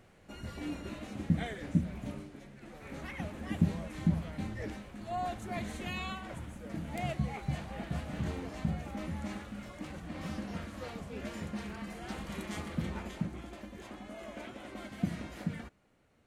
Music Second line parade - brass band - binaural stereo recording DPA4060 NAGRA SD - 2011 11 27 New Orleas
Parade is passing from right/middle to left.